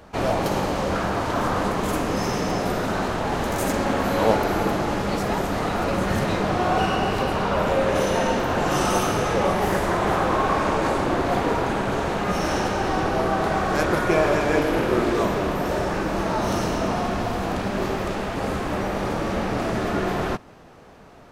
fiumicino airport
Ambience of hall in Terminal 2, Fiumicino - Leonardo da Vinci International Airport, Italy.
airport, terminal-2, fiumicino, hall, indoor, tascam, ambience, italy, dr-100